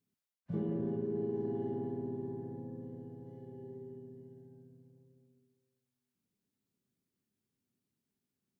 horror-effects hit suspense metal impact metallic percussion